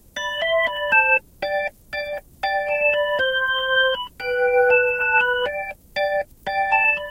Genre: Cute, Happy
I was exploring some presets on VST and I encountered some weird/unique presets that are highly compatible with the cute music genre. So I've made this cute background music.